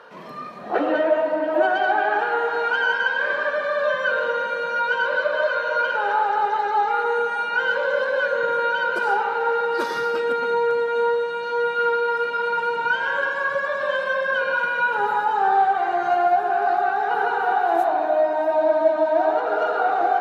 field-recording at Blue Mosque in Istanbul, Turkey